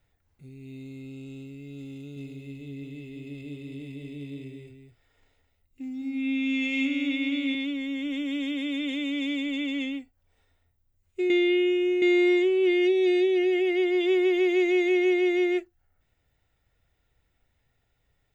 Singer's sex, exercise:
male, long tones